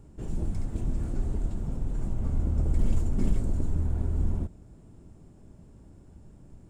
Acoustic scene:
bus